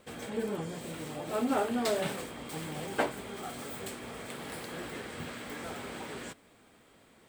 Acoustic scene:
crowded indoor